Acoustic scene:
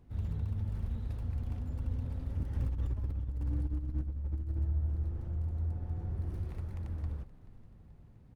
bus